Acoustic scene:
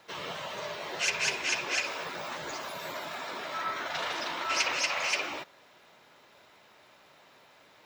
park